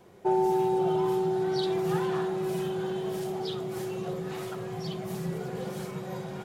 its the ringing of bell.. a temple bell
at pashupatinaath oldage home. kathmandu nepal